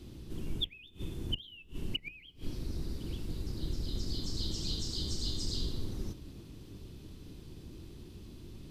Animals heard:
Chestnut-sided Warbler, Mourning Warbler, Ovenbird, Red-eyed Vireo, Scarlet Tanager